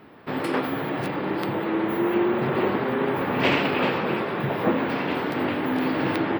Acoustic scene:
bus